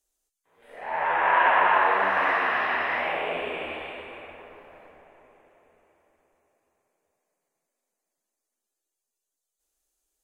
Moaning Ghost
Some kind of ghost moaning or whining. Human voice processed with a binaural simulator plugin and a slight reverb.
monster, whine, whisper, moaning, creepy, ghost, halloween, horror, whining, scary, moan, binaural